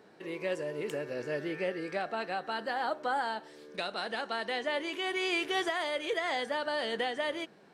Carnatic varnam by Ramakrishnamurthy in Mohanam raaga
Varnam is a compositional form of Carnatic music, rich in melodic nuances. This is a recording of a varnam, titled Ninnu Koriyunnanura, composed by Ramnad Srinivasa Iyengar in Mohanam raaga, set to Adi taala. It is sung by Ramakrishnamurthy, a young Carnatic vocalist from Chennai, India.